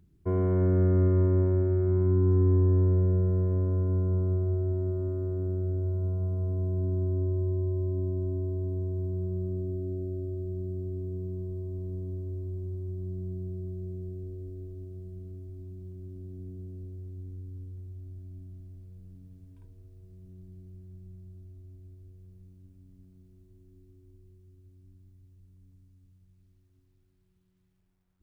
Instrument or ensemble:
grand piano